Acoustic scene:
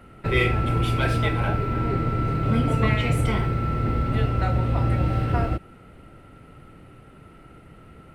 subway